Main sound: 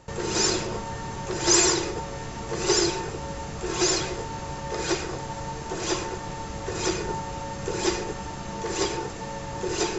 slide rail